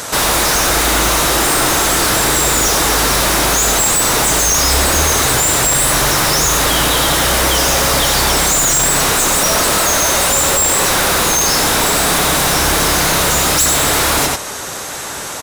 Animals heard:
Steely-vented Hummingbird